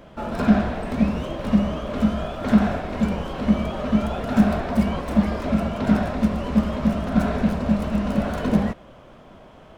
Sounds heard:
crowd, human group actions